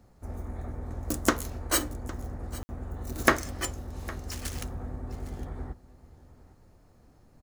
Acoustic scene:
kitchen